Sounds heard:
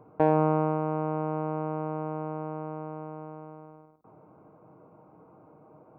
keyboard (musical), musical instrument, music